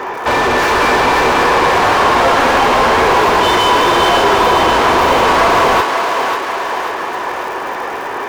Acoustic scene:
subway station